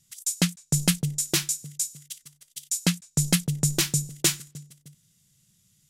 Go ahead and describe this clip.
DM 98 808 top
Vintage drum machine patterns
Loop, Drums, Machine, Retro, Electric, Electronic, IDM, Vintage, Electro, DrumLoop, Beat, House, Trap, Drum